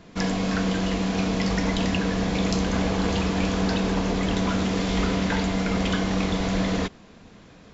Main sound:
pump